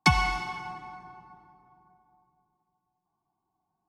Tonal Impact F#
Tonal impact hitting the note F#.
ableton, alternative, drone, electronic, hip-hop, impact, layered, processed, tonal